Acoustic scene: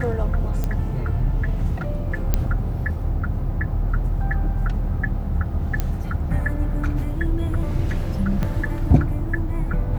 car